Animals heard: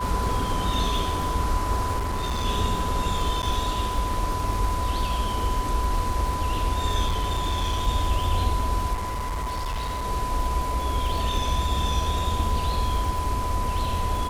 Blue Jay, Red-eyed Vireo